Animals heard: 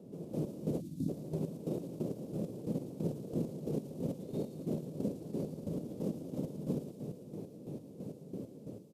Hermit Thrush